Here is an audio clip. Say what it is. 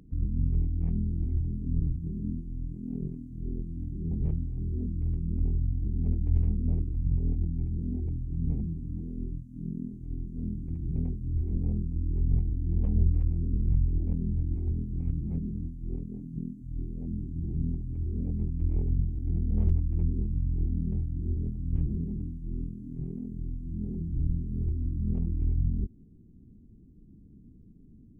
Dead Pulse
Eerie pulsating track based off of soundtracks like the ones in Oculus and The Lazarus Effect.